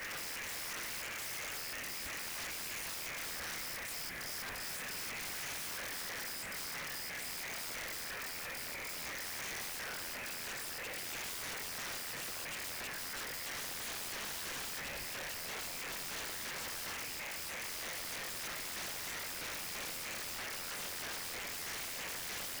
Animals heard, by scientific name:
Eumodicogryllus bordigalensis